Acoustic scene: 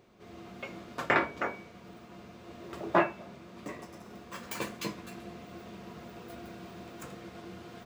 kitchen